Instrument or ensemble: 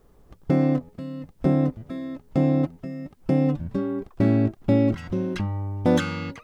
acoustic guitar